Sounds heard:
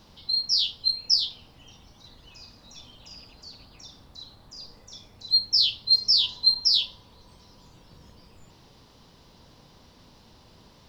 bird vocalization and bird call and bird song, bird, wild animals, animal